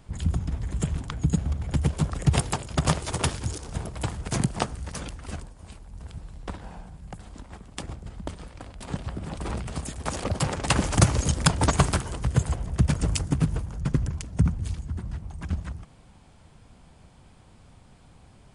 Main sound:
horse neigh